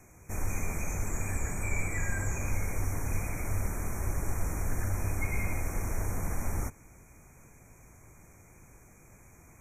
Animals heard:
American Robin, Blackburnian Warbler, Ovenbird, Scarlet Tanager, Wood Thrush